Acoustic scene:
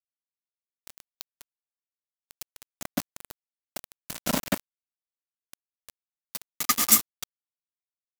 kitchen